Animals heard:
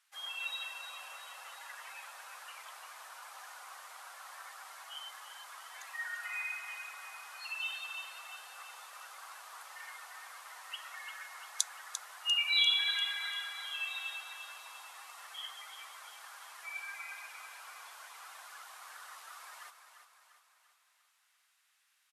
Wood Thrush